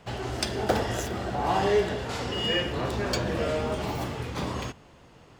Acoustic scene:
restaurant